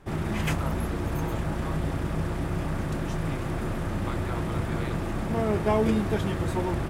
baza tiry3 310711
31.07.2011: about 11 pm. the international logistic company base in padborg. the first day of my ethnographic research on truck drivers culture. the sound of whirring trucks and some talks between truck drivers.
drone, electricity, field-recording, nihgt, noise, padborg, people, sizzle, truck, truck-drivers, whirr, whirring